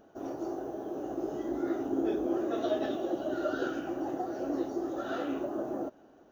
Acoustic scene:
park